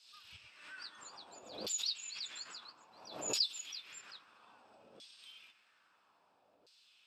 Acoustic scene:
park